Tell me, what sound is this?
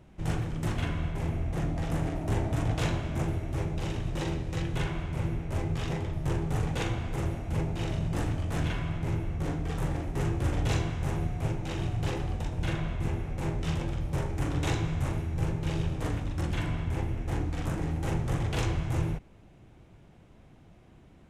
Monk in the wind - Drums Ethno Choir Monk Voice Drone World Hum Action Dark Cinematic Music Surround
120bpm, Action, Ambient, Atmosphere, Chant, Chants, Choir, Cinematic, Dark, Drone, Drum, Drums, Ethno, Film, Hum, Monk, Movie, Music, Soldiers, Surround, Thriller, Travel, Voice, War, Warriors, World